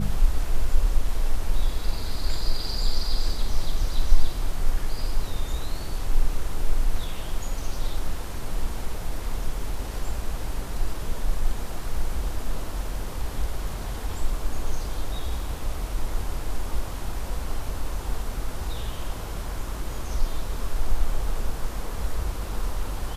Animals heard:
Black-capped Chickadee, Blue-headed Vireo, Eastern Wood pewee, Ovenbird, Pine Warbler